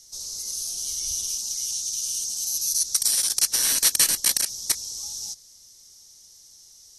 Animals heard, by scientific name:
Magicicada cassini